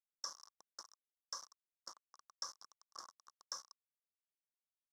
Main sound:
valve